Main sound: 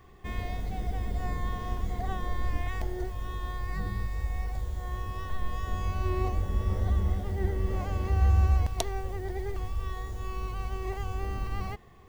mosquito